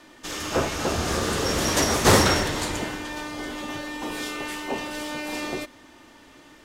IN Train door speech Dorogozhychi-Lukjanivska
Sound recording from Kiev metro: trip in train from station "Dorogozhychi" to "Lukjanivska" with stops on them.
field-recording, in-train, kyiv, metro, train, transport, voice